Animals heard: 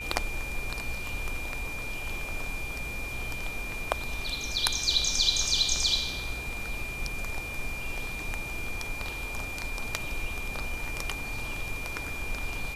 Ovenbird, Red-eyed Vireo